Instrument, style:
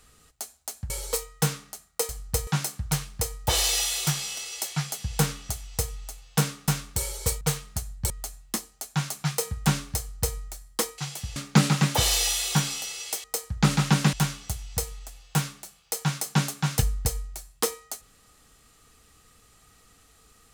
drum kit, rock